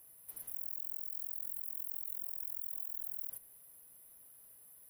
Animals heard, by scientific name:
Roeseliana roeselii